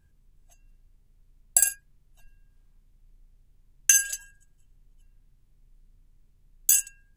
GLASS CLANKS
-Glass clanking and striking
clank, clanking, clanks, cup, glass, hit, hits, hitting, mug, strike, strikes, striking